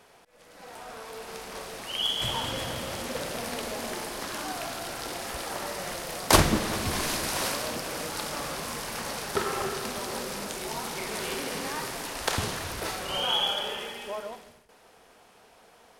piovono pietre
a dive from 10 mt platform recorded in piscina cozzi, milano.
ripdive, dive, platform